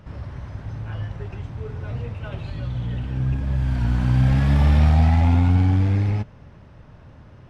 street-noises, recorded in June 2011 at the crossing of Felberstraße / Linzerstraße / Johnstraße